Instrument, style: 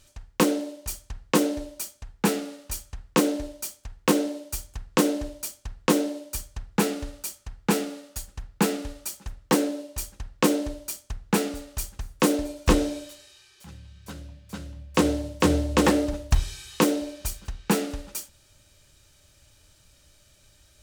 drum kit, pop